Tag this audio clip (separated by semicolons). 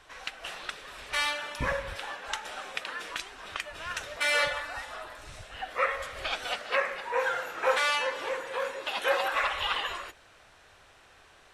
jeanne; street; festival; poznan; simone; crowd; performance; poland; malta; theatre